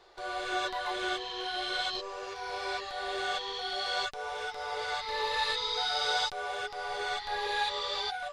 8bit110bpm-11
The 8 Bit Gamer collection is a fun chip tune like collection of comptuer generated sound organized into loops
110, 8, 8bit, bit, bpm, com, loop